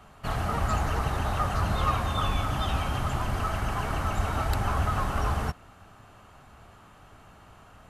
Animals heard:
Black-capped Chickadee, Canada Goose, Northern Flicker, Song Sparrow